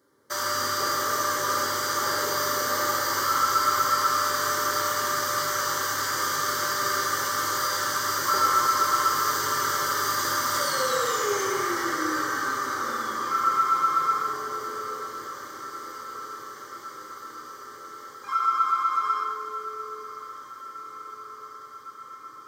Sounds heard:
phone ringing, vacuum cleaner